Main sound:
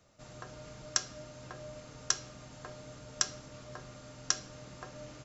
valve